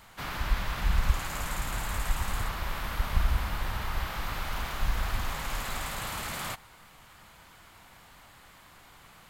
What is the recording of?
wind in the autumn forest - front
autumn-forest, forest, nature, sound, strong-wind, trees, wind, woods